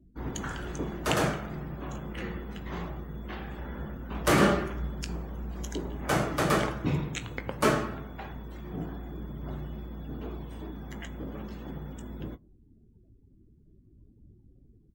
Wooden creak
Suspense, Orchestral, Thriller
Suspense, Thriller